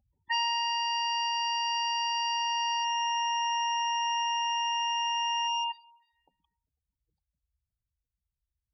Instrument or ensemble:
accordion